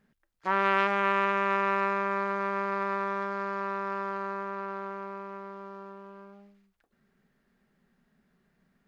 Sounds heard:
trumpet, brass instrument, musical instrument, music